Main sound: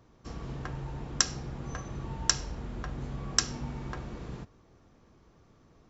valve